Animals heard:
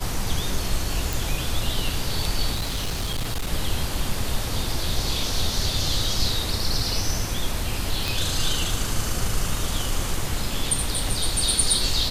Black-throated Blue Warbler, Black-throated Green Warbler, Eastern Chipmunk, Mourning Warbler, Ovenbird, Red Squirrel, Red-eyed Vireo, Scarlet Tanager